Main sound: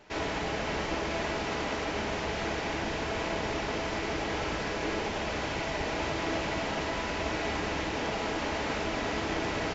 fan